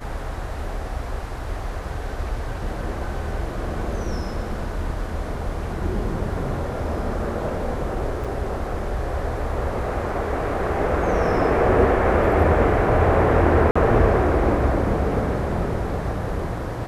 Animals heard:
Red-winged Blackbird